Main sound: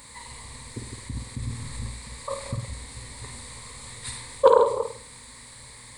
cat meow